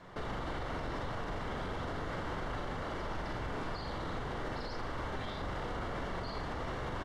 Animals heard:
Dusky Flycatcher